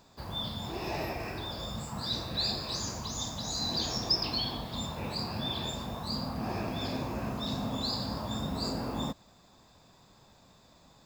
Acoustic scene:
park